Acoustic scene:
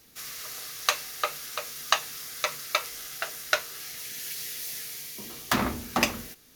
kitchen